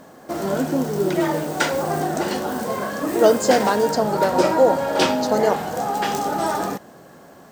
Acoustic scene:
restaurant